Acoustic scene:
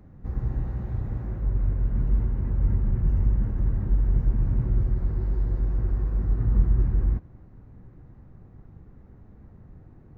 car